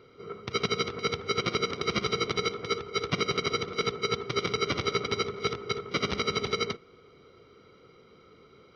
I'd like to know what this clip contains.
Glitchy Guitar
Synth-Like Sound made with guitar pedals, recorded with Cubase.
Maybe needs some time adjustment to make a cool Synth Line
Synth, Echo, Electric, Glitch